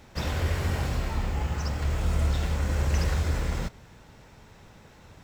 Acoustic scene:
residential area